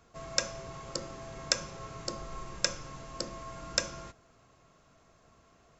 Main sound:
valve